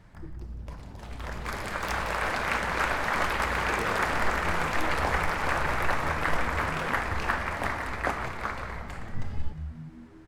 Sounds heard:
applause, crowd, human group actions